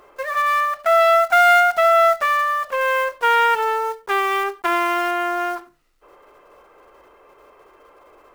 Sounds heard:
trumpet, brass instrument, musical instrument, music